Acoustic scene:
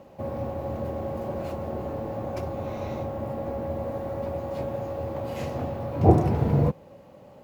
bus